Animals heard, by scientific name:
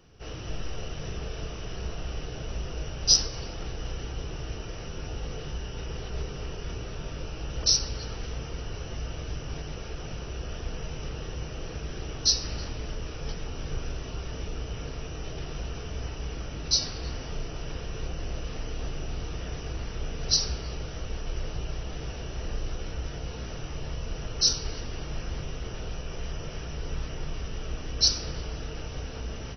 Microcentrum rhombifolium